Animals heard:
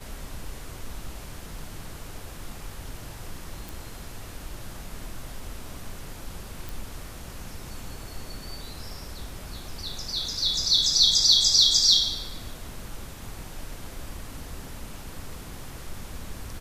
Black-throated Green Warbler, Ovenbird